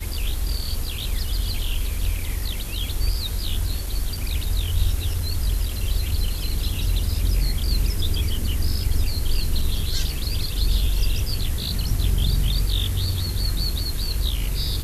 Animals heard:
Eurasian Skylark, Hawaii Amakihi